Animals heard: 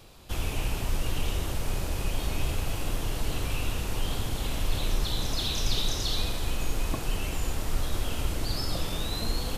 Eastern Wood pewee, Ovenbird, Red-eyed Vireo, Tufted Titmouse